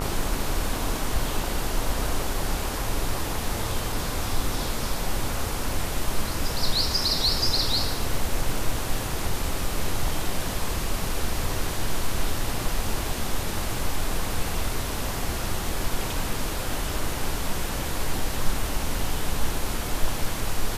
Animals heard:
Common Yellowthroat, Ovenbird